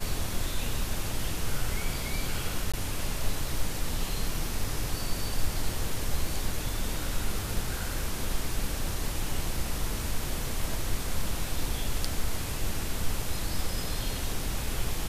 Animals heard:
American Crow, Black-throated Green Warbler, Tufted Titmouse